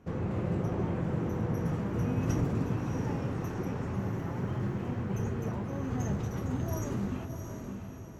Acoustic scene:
bus